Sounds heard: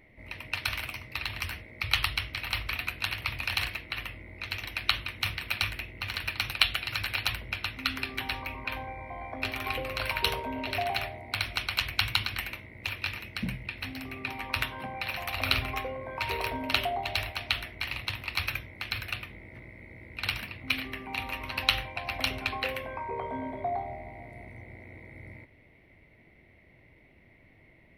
keyboard typing, phone ringing